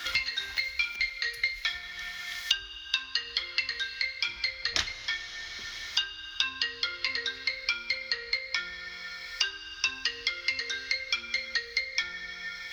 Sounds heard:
door open close, footsteps, phone ringing